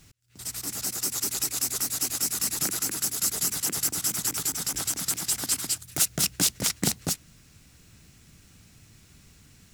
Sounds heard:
writing, domestic sounds and home sounds